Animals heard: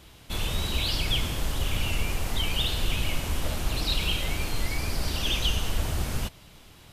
Black-throated Blue Warbler, Eastern Wood pewee, Red-eyed Vireo, Tufted Titmouse